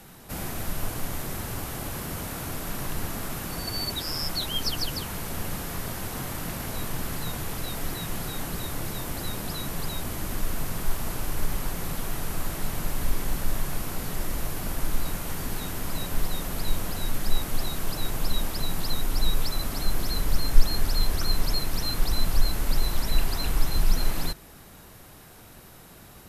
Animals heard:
American Pipit, White-crowned Sparrow